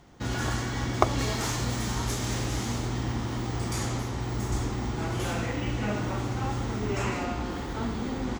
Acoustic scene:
cafe